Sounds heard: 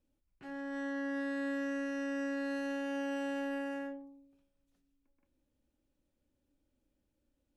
bowed string instrument, musical instrument, music